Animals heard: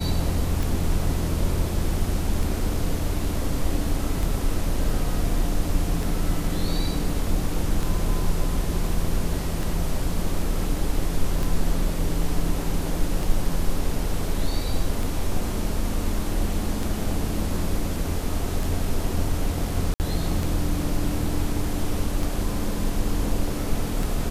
Hermit Thrush